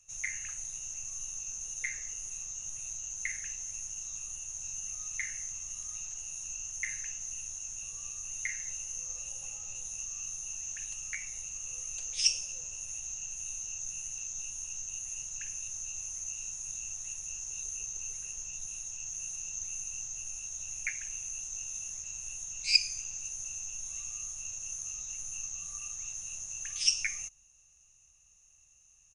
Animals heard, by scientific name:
Dendropsophus minutus, Leptodactylus podicipinus, Pithecopus azureus